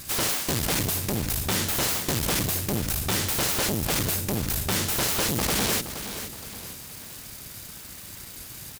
duppyBigBeat01 150bpm
Loud breakbeat style hard loop with four variations. Acoustic drum sounds.